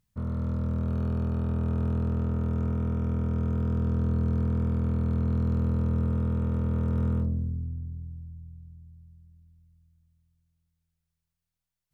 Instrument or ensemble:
contrabass